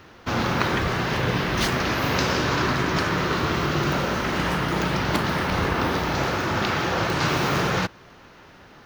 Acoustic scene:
residential area